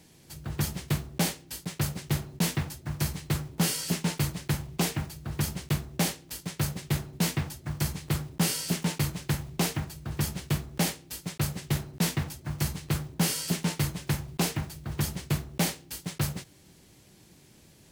Real drums loop 100 BPM (i recorded it)
drum, drums